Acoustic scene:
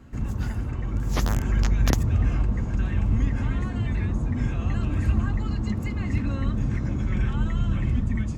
car